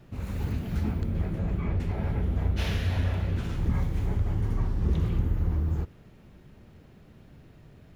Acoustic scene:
bus